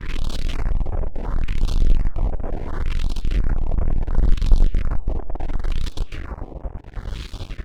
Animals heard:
American Pipit